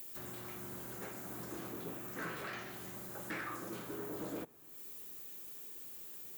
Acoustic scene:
restroom